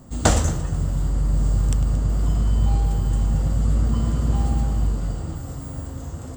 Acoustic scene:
bus